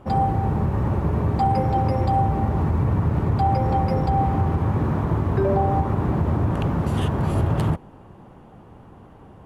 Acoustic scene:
car